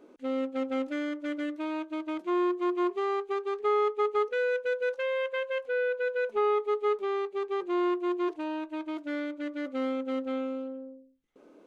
Part of the Good-sounds dataset of monophonic instrumental sounds.
instrument::sax_alto
note::C
good-sounds-id::6632
mode::natural minor